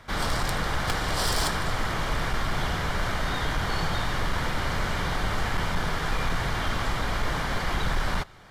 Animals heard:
Hermit Thrush